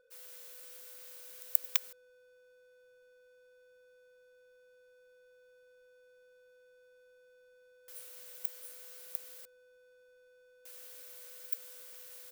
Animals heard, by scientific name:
Poecilimon hamatus